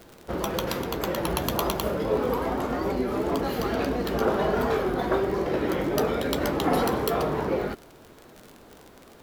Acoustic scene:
restaurant